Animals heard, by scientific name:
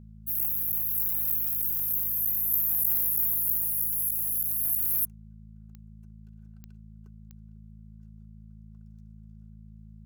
Pycnogaster jugicola